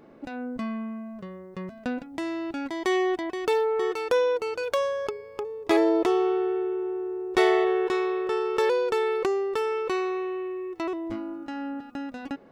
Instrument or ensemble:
acoustic guitar